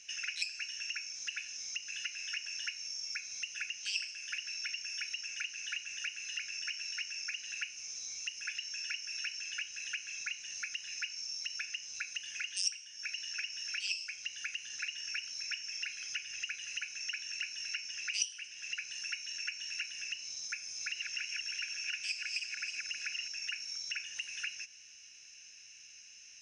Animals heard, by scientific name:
Dendropsophus minutus, Leptodactylus podicipinus